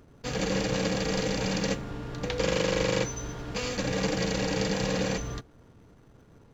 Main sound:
slide rail